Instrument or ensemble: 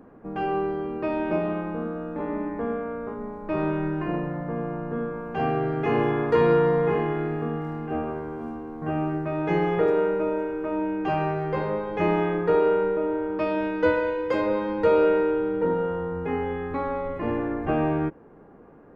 solo piano